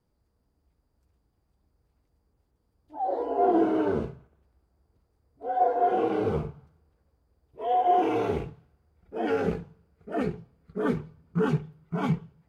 Leijona karjuu ja tuhahtelee eläintarhan ulkohäkissä. (Panthera leo).
Paikka/Place: Suomi / Finland / Helsinki, Korkeasaari (eläintarha, zoo)
Aika/Date: 26.11.1995